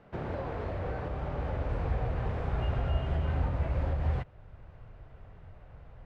Medellin Metro Outside Walla Quad
Walla from outside of a Medellin's metro station Quad. Recorded with Zoom H3-VR.
Ambience, Crowd, Metro-Outside, Subway, Waiting-Subway, Walla